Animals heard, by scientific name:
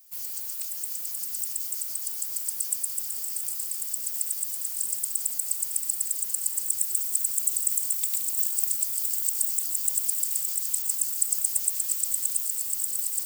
Decticus albifrons